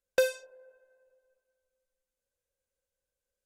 moog minitaur lead roland space echo